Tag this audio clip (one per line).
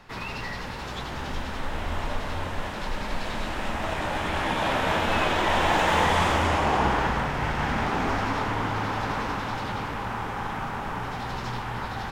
Birds
Cars
mittelgrosse
motor
Strasse